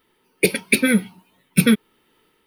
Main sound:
throat clearing